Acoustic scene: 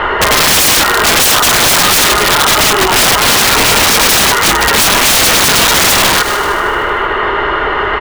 crowded indoor